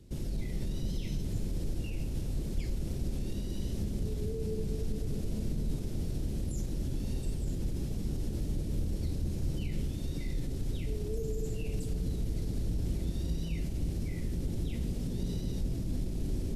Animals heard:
Streaked Saltator, White-tipped Dove